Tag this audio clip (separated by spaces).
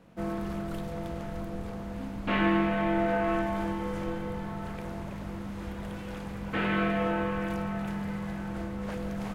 Big-Ben Chimes Clock Field-Recording London Midnight Stereo